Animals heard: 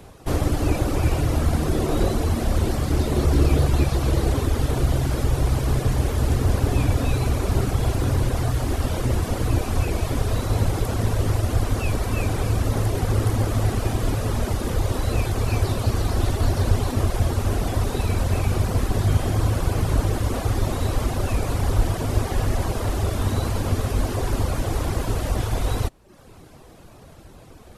Tufted Titmouse